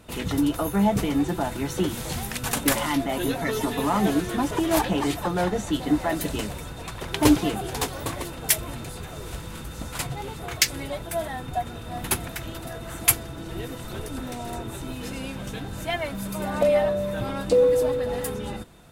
In the airplane
Just sitting on the airplane, waiting for everyone to buckle up and go.
announcement, passengers